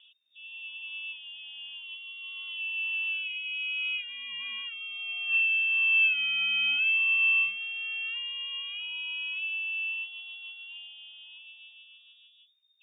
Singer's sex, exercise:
male, scales